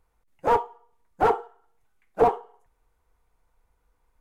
Dog barks
barking, czech, dog, panska, pet, pets